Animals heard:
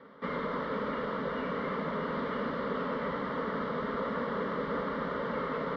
American Robin